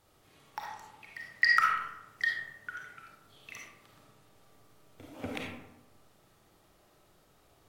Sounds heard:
tap, fill (with liquid), trickle and dribble, chirp and tweet, engine, liquid, pour, bird vocalization and bird call and bird song, bird, wild animals, animal